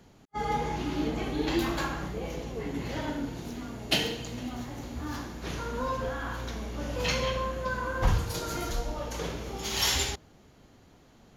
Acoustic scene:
cafe